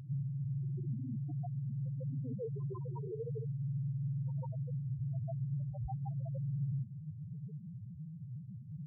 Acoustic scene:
restaurant